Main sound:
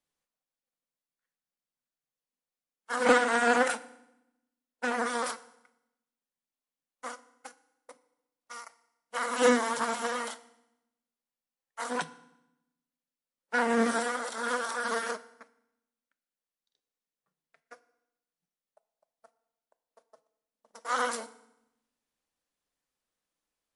insect buzz